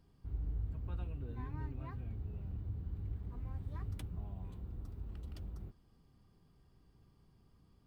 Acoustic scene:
car